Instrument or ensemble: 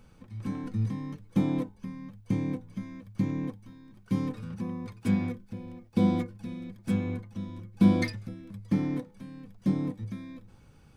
acoustic guitar